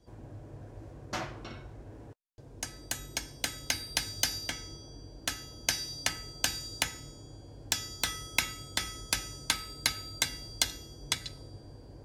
Hammering on anvils and metal pieces, some metal pieces were resonating as well. Recorded using the Røde ntg3 mic and onboard mics of the Roland r26 recorder.